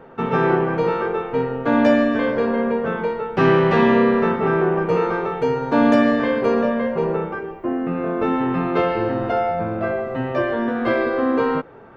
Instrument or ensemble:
solo piano